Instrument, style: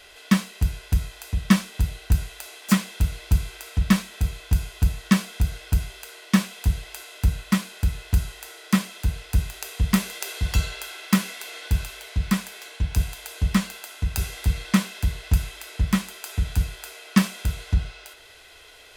drum kit, rock